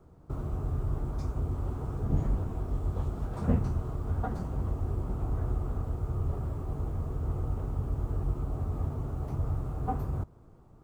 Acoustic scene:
bus